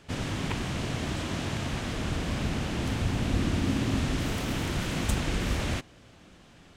A wonderful background of a busy college campus during finals week. I love how the scattered fragments of conversation show inspiration in young people. You will also hear some beautiful wind, footsteps, and some recently arrived spring migrants who are just as excited about the new semester and the humans.
Recorded in April of 2017 in a beautiful wooded walking path in the middle of a major Midwest University. Listen, enjoy, and think back to the times when we were young, and excited about the future....about learning new things....
I find this snapshot quite inspiring and invigorating.
Recorded with Sound Devices 702 and the AMAZING Audio Technica BP4025 STEREO MICROPHONE.